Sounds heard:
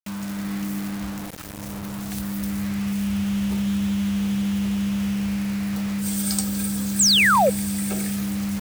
running water